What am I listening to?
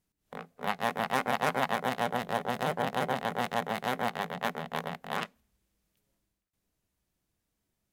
mySound MB Sidney
belgium, cityrings, mobi, sidney